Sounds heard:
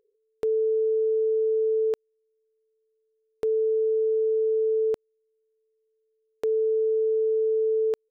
telephone, alarm